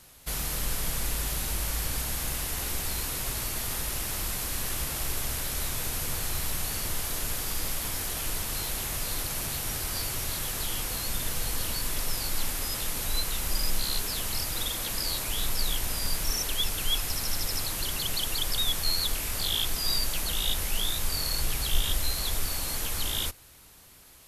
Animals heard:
Eurasian Skylark